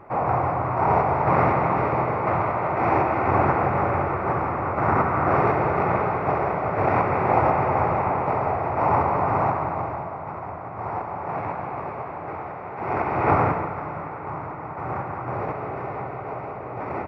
Alien Planet 3
abstract, alien, future, fx, lo-fi, organic, planet, sci-fi, sfx, sound-design, sounddesign, soundeffect, strange